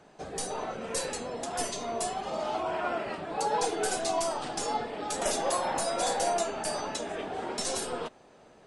Ambient battle noise: swords and shouting
The ambient battle noise of medieval warfare: angry men shouting at each other and clanging their swords together. Mixed together (and re-published with permission) from the following sources:
(Yes, the angry men shouting is actually taken from the stock exchange. Note that this might work best layered with music, to help mask this fact.)
battle, swords, fighting, shouting, clanging, warfare, medieval, sword, angry, yelling, knights, fight